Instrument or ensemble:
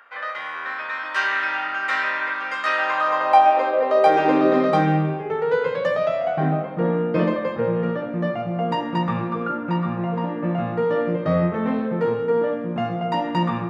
solo piano